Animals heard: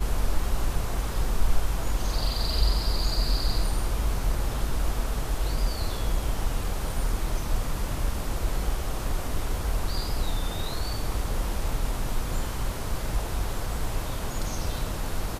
Black-capped Chickadee, Eastern Wood pewee, Pine Warbler